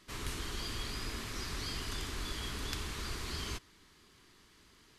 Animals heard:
American Goldfinch